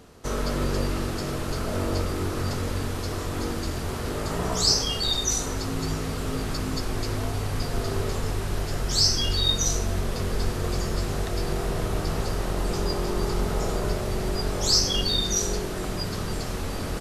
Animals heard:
Orange-billed Nightingale-Thrush